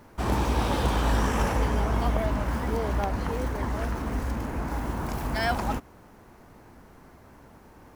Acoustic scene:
street